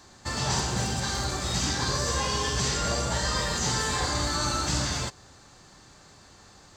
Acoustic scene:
restaurant